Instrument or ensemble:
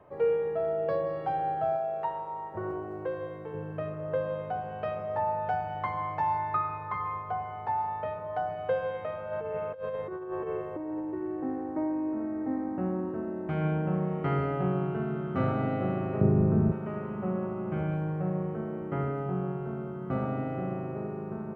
solo piano